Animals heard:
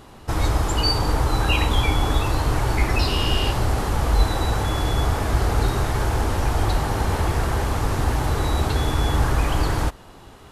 Black-capped Chickadee, Red-winged Blackbird